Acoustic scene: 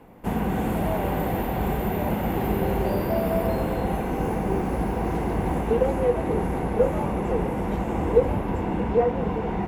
subway